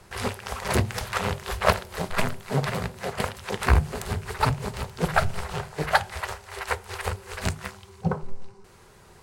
Tubbing wet fake leather. Very annoying sound.